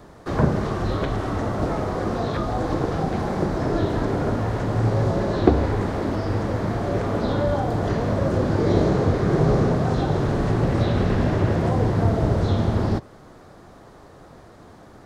Bcnt through adrea doria
Recording made on saturday evening, through Andrea Doria Street to the market square. Marantz PDM-660 recorder, Audio Technica BP4029(AT835ST) mic.